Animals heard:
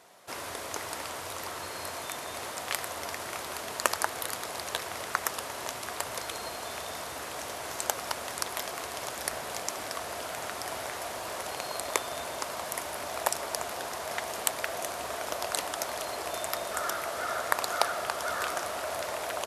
American Crow, Black-capped Chickadee